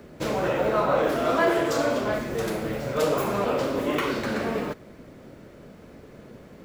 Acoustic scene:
crowded indoor